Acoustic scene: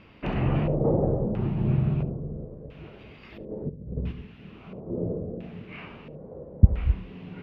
elevator